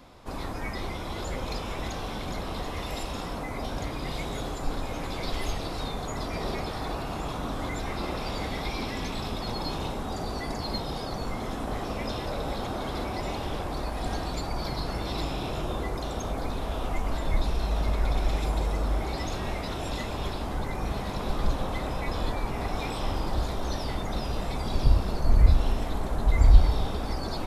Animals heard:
Red-winged Blackbird, unidentified bird